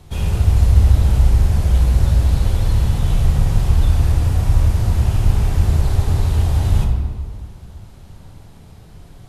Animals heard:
Red-eyed Vireo, Veery